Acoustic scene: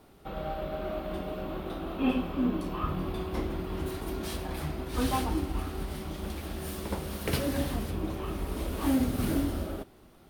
elevator